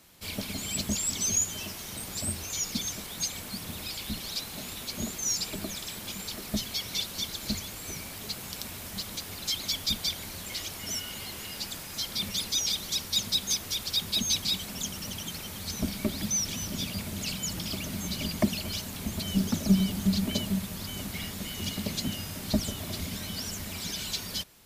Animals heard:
Red-cheeked Cordonbleu, Red-fronted Barbet, Scarlet-chested Sunbird